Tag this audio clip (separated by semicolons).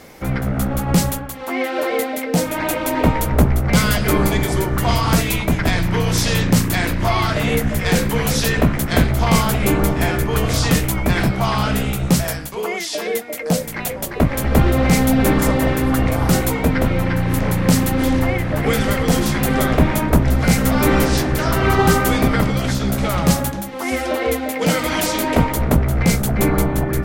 beats; hiphop; looppacks